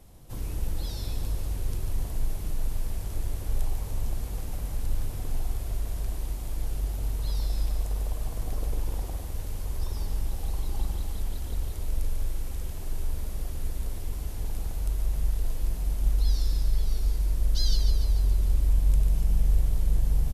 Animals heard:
Hawaii Amakihi